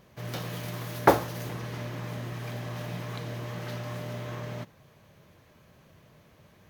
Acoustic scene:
kitchen